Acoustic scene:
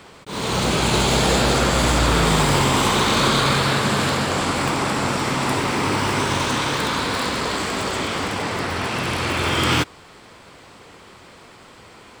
street